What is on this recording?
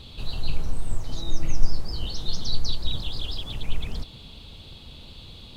A field recording test to hear what these low noise omni capsules sound like. There will be no stereo field because both capsules were very close together in a Dead Cat, windy conditions.FEL BMA1 pre.